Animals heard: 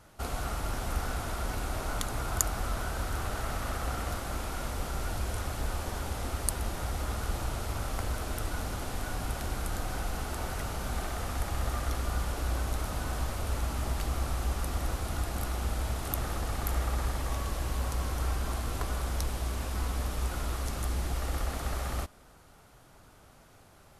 Canada Goose, Downy Woodpecker